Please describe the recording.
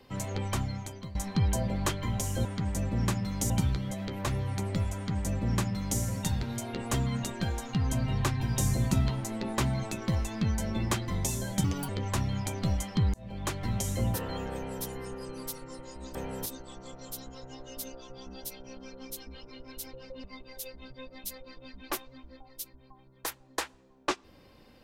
Always sunshine
A funny, positive loop.